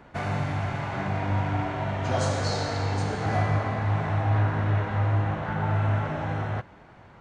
Bunch of samples and guitars